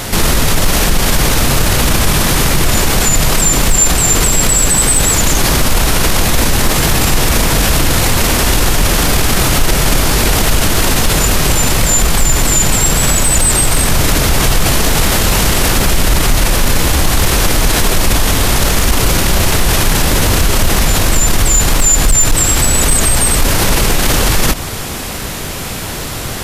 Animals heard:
Mountain Chickadee